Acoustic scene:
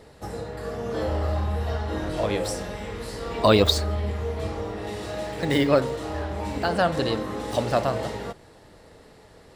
cafe